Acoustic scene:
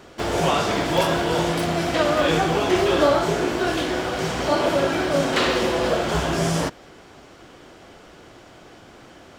cafe